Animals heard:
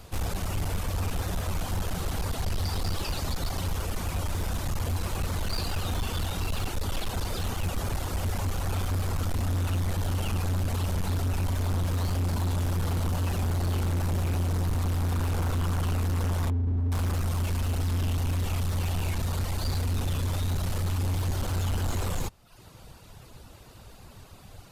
Black-and-white Warbler, Chestnut-sided Warbler, Eastern Wood pewee, Ovenbird, Scarlet Tanager